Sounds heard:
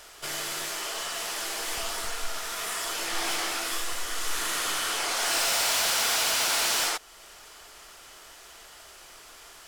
domestic sounds and home sounds